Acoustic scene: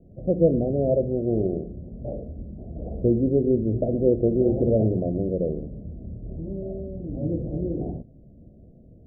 crowded indoor